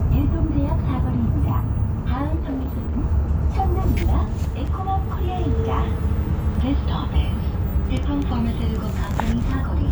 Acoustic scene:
bus